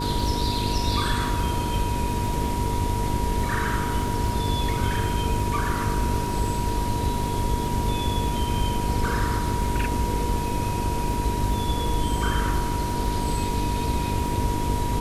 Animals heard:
Black-capped Chickadee, Common Yellowthroat, Red-bellied Woodpecker